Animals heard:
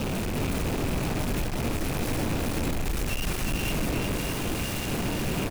Tufted Titmouse